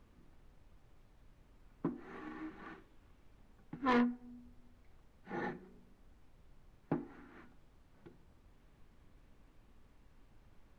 The sound of table when pushed or moved from its place.